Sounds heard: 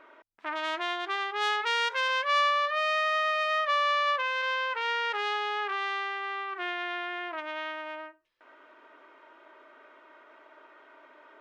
trumpet, brass instrument, musical instrument, music